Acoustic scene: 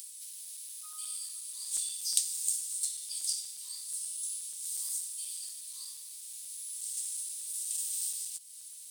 elevator